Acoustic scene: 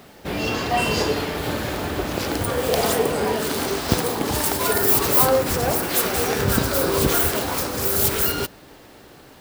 crowded indoor